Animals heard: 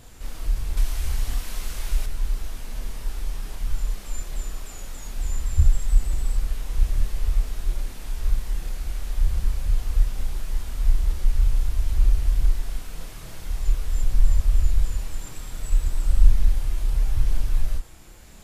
Golden-crowned Kinglet